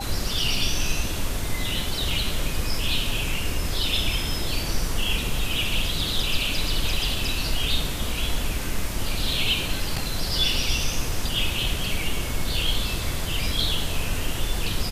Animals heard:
Black-throated Blue Warbler, Black-throated Green Warbler, Eastern Wood pewee, Hermit Thrush, Ovenbird, Red-eyed Vireo